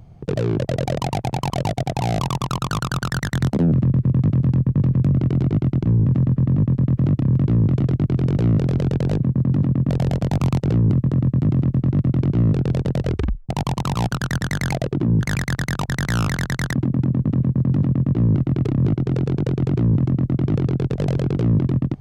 Acid sound for sampling, recorded with Roland TB-03
Acid, Psychedelic, Experimental, Mental, TB-03